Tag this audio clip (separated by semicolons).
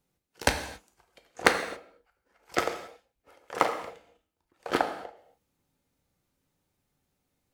rummage; clatter